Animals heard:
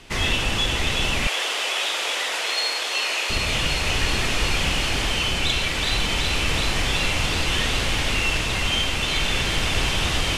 American Robin, Hermit Thrush